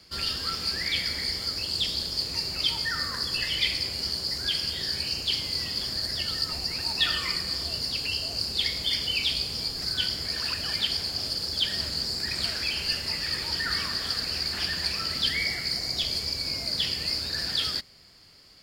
140927 jungle nature ambience.Chiangmai Thailand. Cicades. Birds(XY.SD664+CS3e)
nature, thailand, field-recording